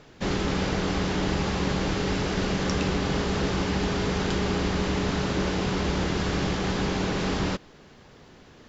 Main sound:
pump